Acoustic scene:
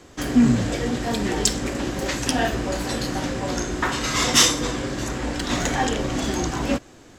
restaurant